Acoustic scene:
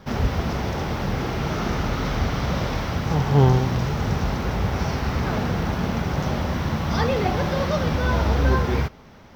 residential area